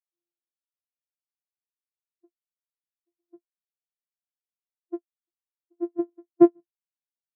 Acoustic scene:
kitchen